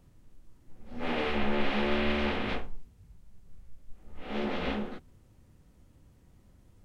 drilling neighbour
a drilling neighbor in a modern apartment building.
EM172->Battery Box-> PCM M10.
city, next-door, drill, noises, renovation, drilling, annoyance, annoying, renovating, room, neighbour, apartment, concrete, indoors, noise